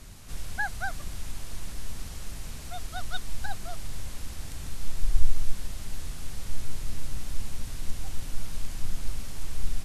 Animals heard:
Hawaiian Petrel